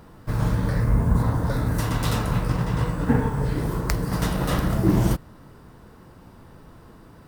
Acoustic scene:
elevator